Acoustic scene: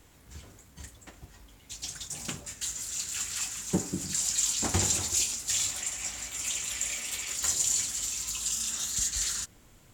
kitchen